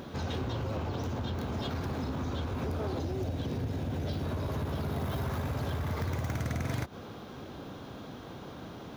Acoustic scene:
residential area